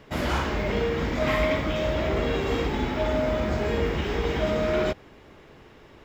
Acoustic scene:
cafe